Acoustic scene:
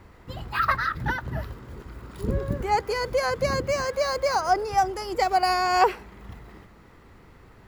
residential area